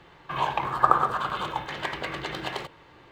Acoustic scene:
restroom